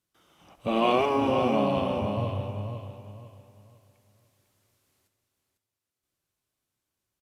groan with echo